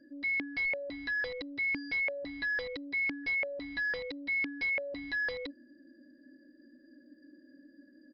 ambienta-soundtrack crystal KiQLess-089bpm
outtake from "Ambienta" soundtrack. 3 voices out of crystal vst